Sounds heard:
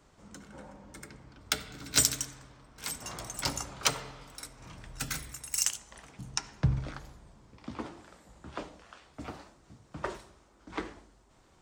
door open close, footsteps, keychain